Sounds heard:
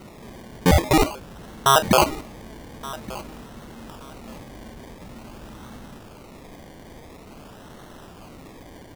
alarm